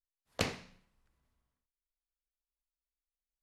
one foot stomping on a wooden floor
Recorded With ZOOM H1 Handy Recorder